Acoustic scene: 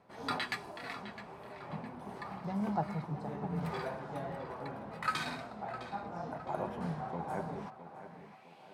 crowded indoor